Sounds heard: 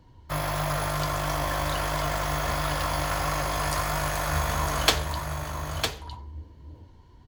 coffee machine